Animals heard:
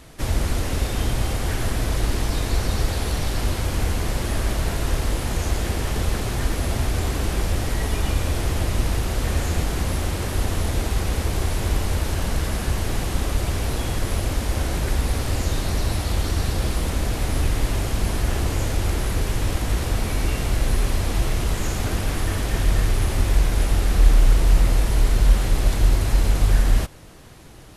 American Robin, Wood Thrush